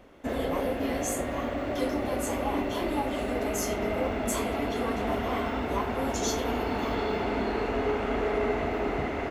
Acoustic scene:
subway